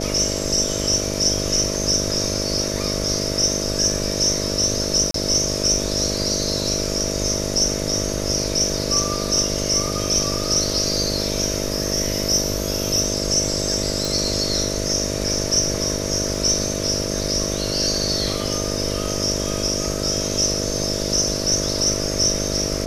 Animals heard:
Red-bellied Macaw, Russet-backed Oropendola, Undulated Tinamou